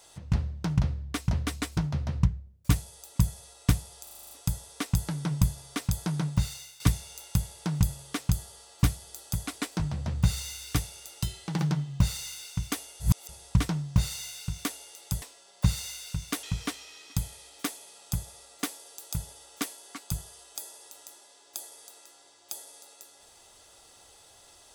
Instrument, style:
drum kit, jazz